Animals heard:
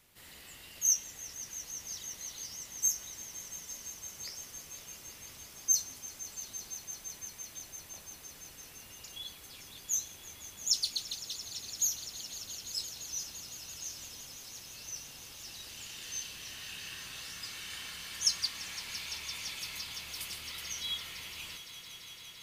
Baglafecht Weaver, Speckled Mousebird